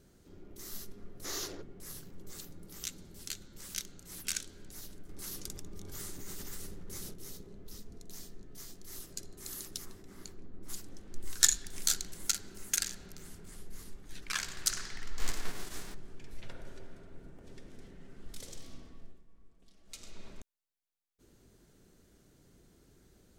Mono recording of a German graffiti artist painting a picture. Recorded with a Sennheiser ME 64 and Fostex FR-2 in February 2007 in a gallery space in Wuppertal/Germany.